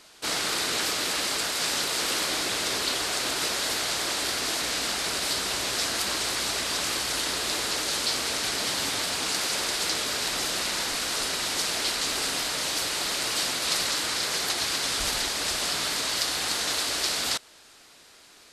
memorial rain more4startrek2
Memorial Day weekend rain and thunderstorm recordings made with DS-40 and edited in Wavosaur. I really want to leave now, please make it stop.
thunder, storm, rain, ambience